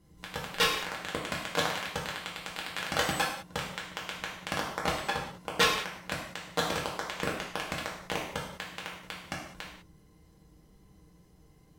tablet standby loop
The sound of a tablet in standby mode (on but the screen is off). Recorded with an induction coil microphone.